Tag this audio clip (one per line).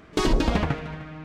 sfx
effect
application
click
bleep
blip
intros
intro
sound
desktop
clicks
game
bootup
event
startup